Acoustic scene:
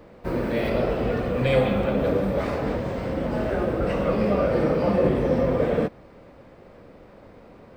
crowded indoor